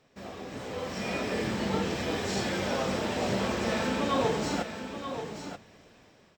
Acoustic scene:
cafe